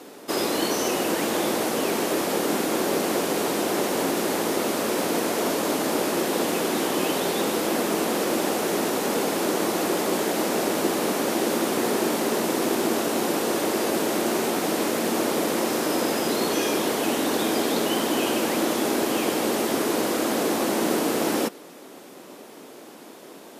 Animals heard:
Black-throated Green Warbler, Purple Finch